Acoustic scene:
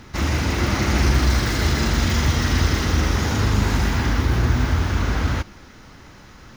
street